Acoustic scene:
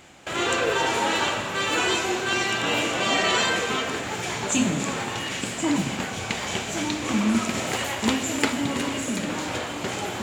subway station